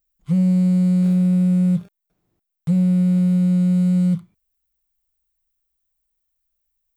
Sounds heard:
telephone, alarm